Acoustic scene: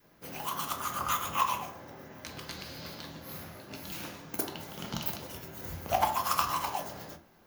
restroom